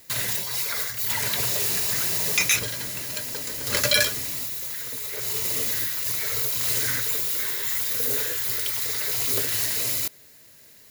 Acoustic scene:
kitchen